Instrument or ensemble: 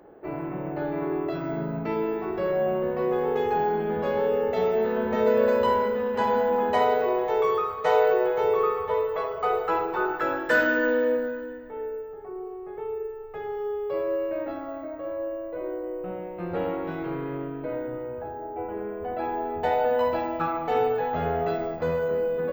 solo piano